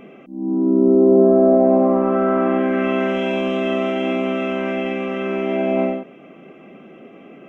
Happy Pad Chord
Just a simple chord of a digital pad being played. It sounds relaxing, happy, calm, etc. etc.
Made with BandLab
atmospheric, calm, chord, digital, happy, melodic, pad, phaser, relaxing, relieving, soft